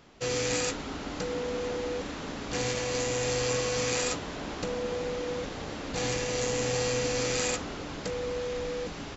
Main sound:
slide rail